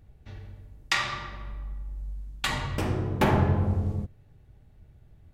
sound of metal tubes and a metal door being hit in an empty room. recorded with Rode NT4 mic->Fel preamplifier->IRiver IHP120 (line-in)/ sonido de tubos de metal y una puerta metálica en un cuarto vacío.
percussion, metal